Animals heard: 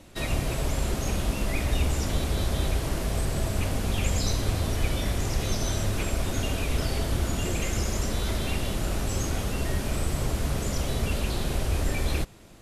Black-capped Chickadee, Gray Catbird